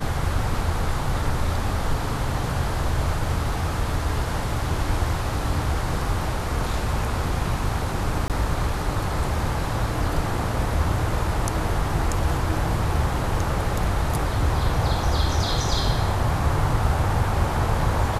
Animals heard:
Ovenbird